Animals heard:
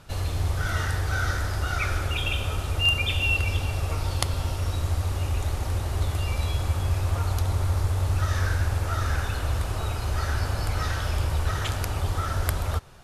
American Crow, American Goldfinch, Baltimore Oriole, Common Grackle, Wood Thrush